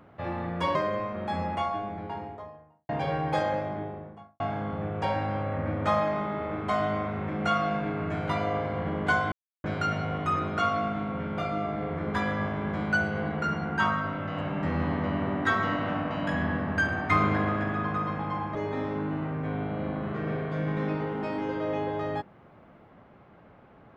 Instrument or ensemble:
solo piano